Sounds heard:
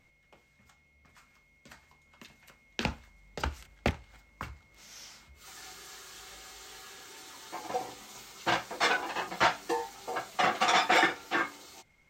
cutlery dishes, footsteps, running water